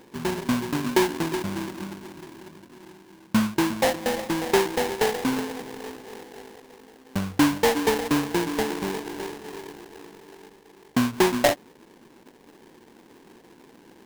A hookline I made with Alchemy 1.5 in Numerology